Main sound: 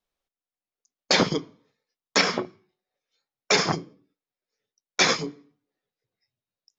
cough